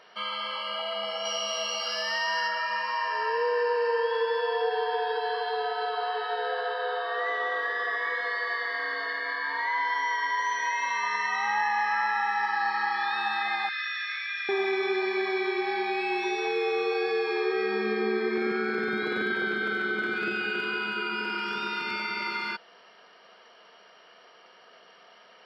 ghostly voices
The sound of ghostly wailing voices. Part of my Strange and Sci-fi 2 pack which aims to provide sounds for use as backgrounds to music, film, animation, or even games.
wailing, ghost, synth, dark, sci-fi, electro, atmosphere, music, voice, ambience, processed, ghostly, electronic